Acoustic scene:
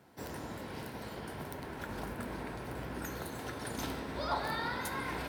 park